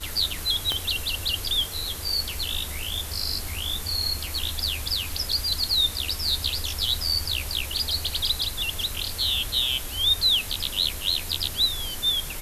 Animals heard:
Eurasian Skylark